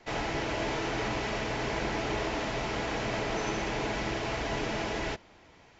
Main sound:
fan